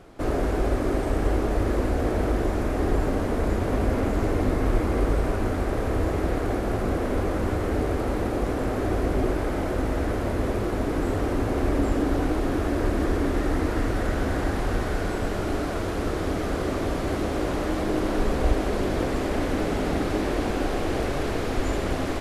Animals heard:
Black-capped Chickadee